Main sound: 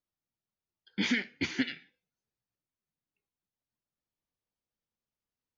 throat clearing